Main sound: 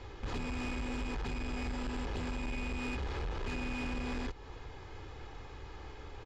slide rail